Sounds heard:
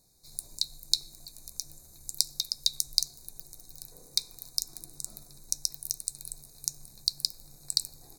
sink (filling or washing), domestic sounds and home sounds